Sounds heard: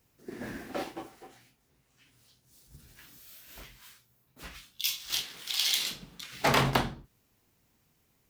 footsteps, window open close